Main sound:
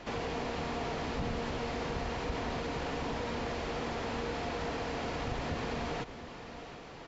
fan